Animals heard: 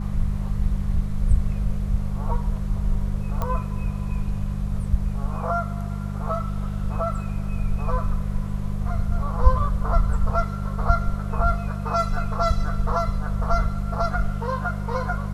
Canada Goose, Tufted Titmouse